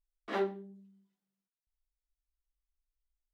One-shot from Versilian Studios Chamber Orchestra 2: Community Edition sampling project.
Instrument family: Strings
Instrument: Viola Section
Articulation: spiccato
Note: F#3
Midi note: 55
Midi velocity (center): 95
Microphone: 2x Rode NT1-A spaced pair, sE2200aII close
Performer: Brendan Klippel, Jenny Frantz, Dan Lay, Gerson Martinez
single-note, midi-note-55, strings, fsharp3, multisample, spiccato, viola-section, midi-velocity-95, viola, vsco-2